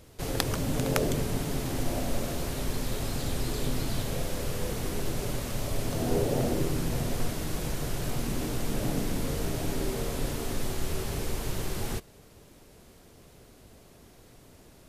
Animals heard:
Blackburnian Warbler, Ovenbird